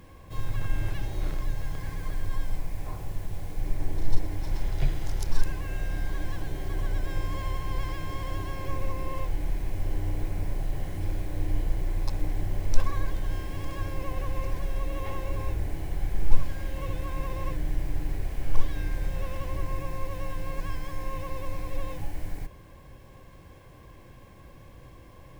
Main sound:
mosquito